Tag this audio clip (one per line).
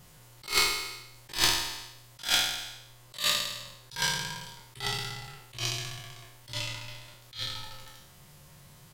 Weird
Noise
Recording